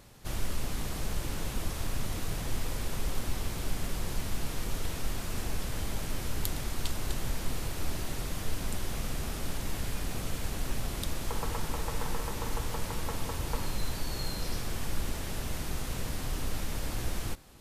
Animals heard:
Black-throated Blue Warbler, Yellow-bellied Sapsucker